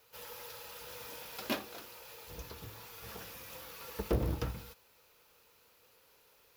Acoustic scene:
kitchen